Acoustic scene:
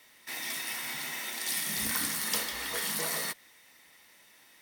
restroom